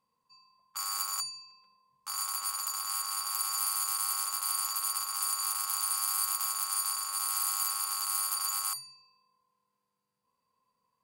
An old doorbell ringing, close perspective. Recorded in an apartment, close to the doorbell, with Zoom H4n Pro.